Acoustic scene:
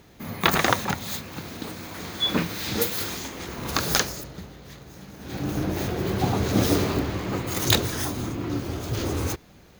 bus